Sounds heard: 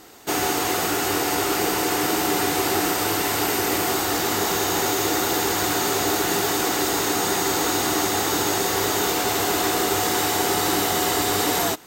vacuum cleaner